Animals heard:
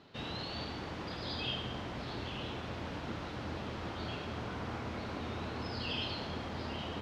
Eastern Wood pewee, Red-eyed Vireo, Scarlet Tanager